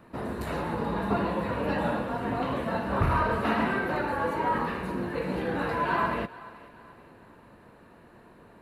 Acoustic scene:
cafe